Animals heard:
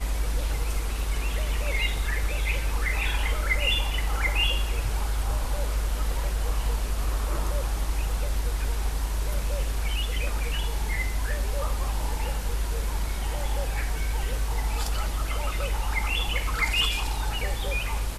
Common Bulbul, White-browed Robin-Chat